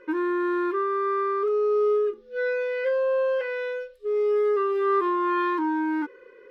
Clarinet - C natural minor - bad-tempo-legato
Part of the Good-sounds dataset of monophonic instrumental sounds.
instrument::clarinet
note::C
good-sounds-id::7739
mode::natural minor
Intentionally played as an example of bad-tempo-legato
clarinet, minor, scale